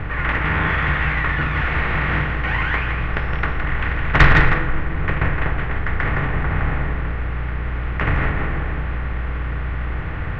A great recording of someone leaving a house. You can clearly hear the storm door as well as the main door.